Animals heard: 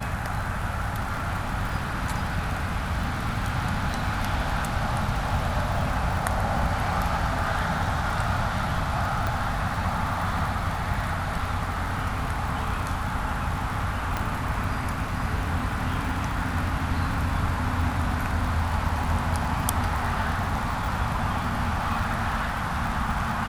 Song Sparrow